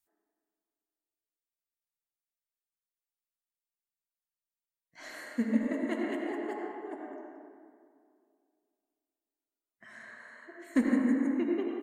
Insane Women Laughter
Insane Women's laughter edited with two low-pitched, demonic parts.
Demonic, InsaneWoman